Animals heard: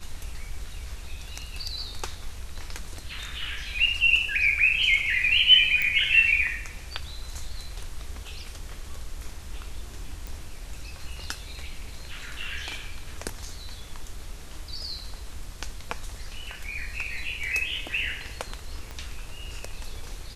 Hawaii Amakihi, Omao, Red-billed Leiothrix, Warbling White-eye